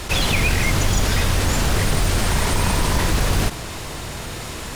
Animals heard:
Buff-throated Saltator